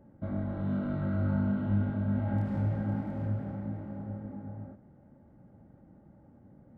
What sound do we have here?
Monster Tripod horn
I have slowed down my voice and made this creepy kind of tripod horn